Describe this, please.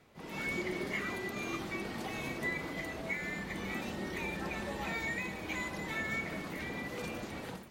doll music